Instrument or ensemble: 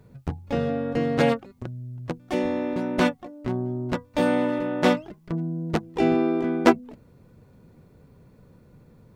acoustic guitar